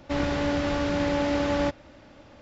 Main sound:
fan